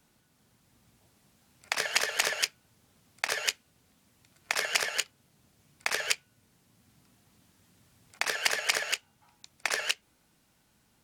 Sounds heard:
camera, mechanisms